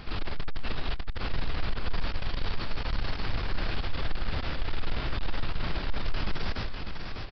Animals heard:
Dark-eyed Junco, Northern Parula